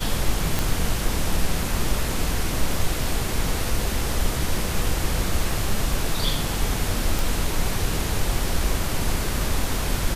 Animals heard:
Yellow-bellied Flycatcher